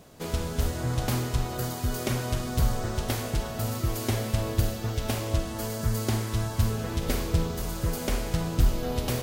Happy 8bit Pixel Adenture
8bit, adventure, beat, boy, drums, fun, game, groovy, happy, loop, music, pixel, quantized, synth